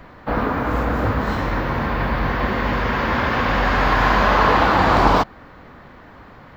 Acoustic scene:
residential area